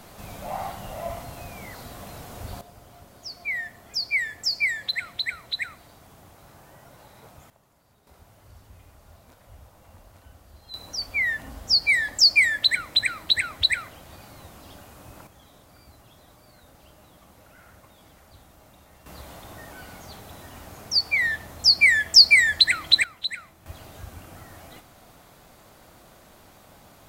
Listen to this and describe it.
This very happy bird-song was recorded in Late winter/very early spring of 2012. It was a cold, partly sunny morning after a cold night, yet this red male cardinal was singing proud and loud. Recorded in a small town, with some traffic sounds in the back. Also, if you listen close enough you will hear some starlings in the background with their waking up chorus. Recorded using the Handy/Zoom H4N recorder and a Samson C0-2 microphone mounted inside my home-built parabolic reflector.